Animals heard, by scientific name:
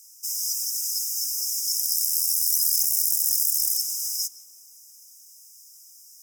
Conocephalus fuscus